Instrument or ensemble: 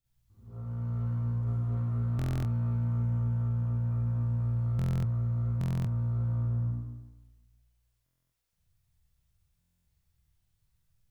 contrabass